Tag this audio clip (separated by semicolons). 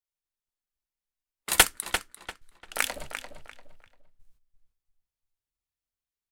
hit; throw; garbage; opening; break; bin; bottle; coke; steel; cans; smash; metal; container; noise; rubbish; crash; industrial; tin; toss; can; water; pail; field-recording; trash; empty